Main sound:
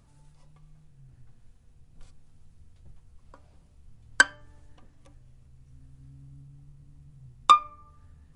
violin